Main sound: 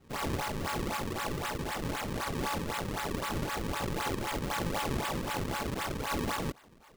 fan